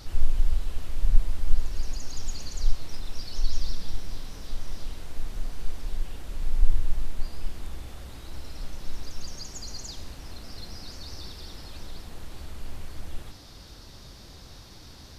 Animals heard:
Chestnut-sided Warbler, Eastern Wood pewee, Ovenbird